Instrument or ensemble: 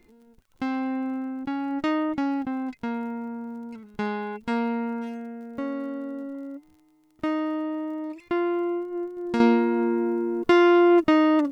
acoustic guitar